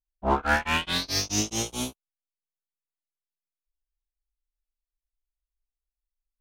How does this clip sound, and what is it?
Transformers transformation sound like, creating in serum